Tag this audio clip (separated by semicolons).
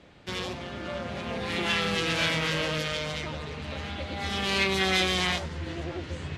Atmosphere; Bikes; Drive; Engine; Field-Recording; Motorbikes; Noise; Outdoors; Race; Racing; Speed; Sport